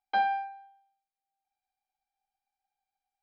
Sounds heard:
piano, keyboard (musical), musical instrument, music